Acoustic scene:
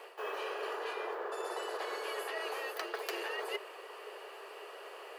car